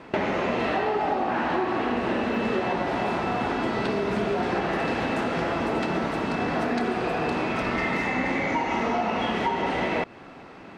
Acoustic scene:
subway station